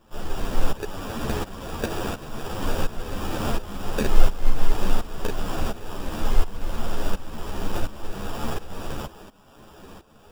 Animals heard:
Eurasian Skylark